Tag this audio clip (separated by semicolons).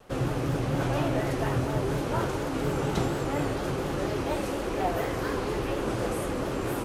departing; railroad; station; train